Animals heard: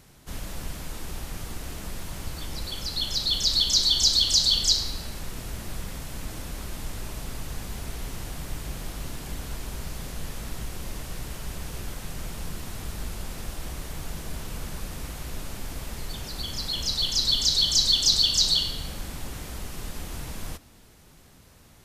Ovenbird